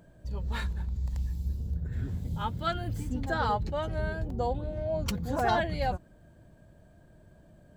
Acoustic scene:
car